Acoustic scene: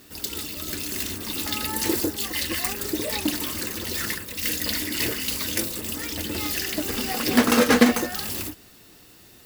kitchen